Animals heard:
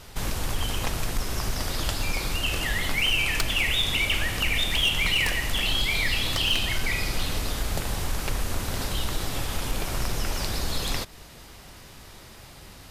Chestnut-sided Warbler, Mourning Warbler, Red-eyed Vireo, Rose-breasted Grosbeak